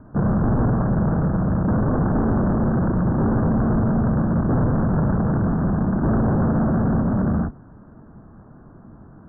"...and hail weighing xx centners fell from the sky upon the humans...". Revelations.
I don't know how much one centner is, but someone told me it was many kilograms. Such ice pcs falling with a speed of 250 kilometers/hr must be extremly destructive.